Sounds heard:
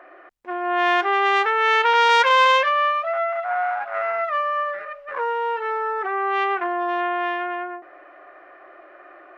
trumpet, brass instrument, musical instrument, music